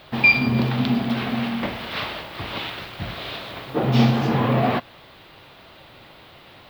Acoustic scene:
elevator